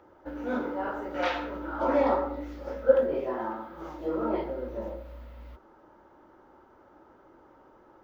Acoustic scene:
crowded indoor